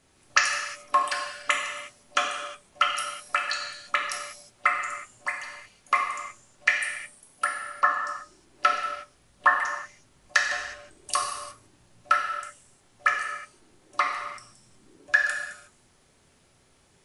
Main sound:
drip